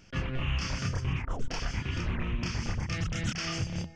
130 bpm, This was generated entirely using FL10 studio version.